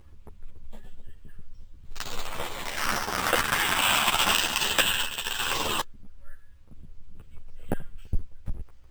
Recorded on a ZOOM Digital H4N recorder with a hand made crystal microphone attached. This is the sound of a piece of paper being ripped in half.
COM371, class